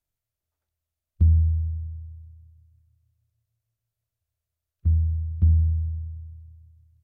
a Brazilian bass drum played with a mallet, this one tuned low and playing a slow pattern at 114 bpm
bass, deep, drum, kick, low, mallet, resonant, zaboomba